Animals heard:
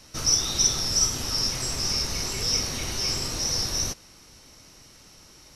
Amazonian Motmot, Great Antshrike, Piratic Flycatcher, White-winged Becard